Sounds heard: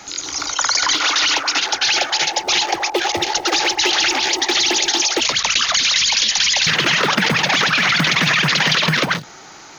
insect, wild animals, animal